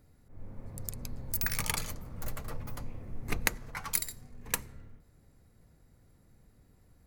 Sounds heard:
coin (dropping), domestic sounds and home sounds